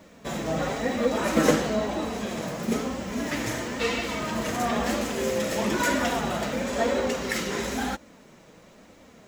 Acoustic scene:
restaurant